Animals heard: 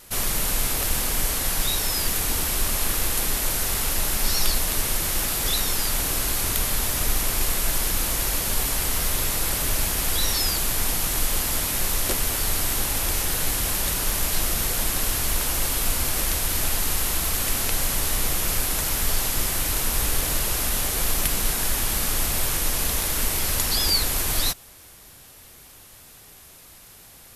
Hawaii Amakihi